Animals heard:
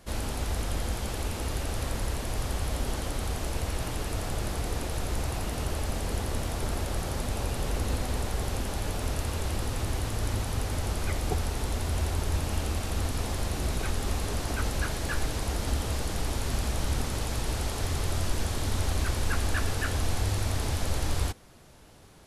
American Robin